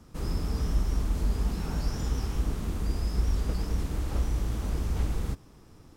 summer on the balcony
balcony, field-recording, summer, test